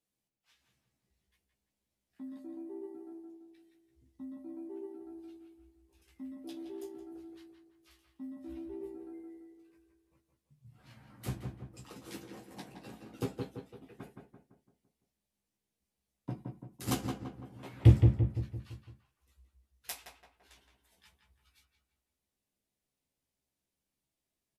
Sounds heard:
footsteps, light switch, phone ringing, wardrobe drawer open close